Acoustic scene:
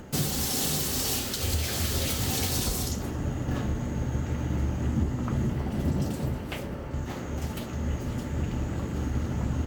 kitchen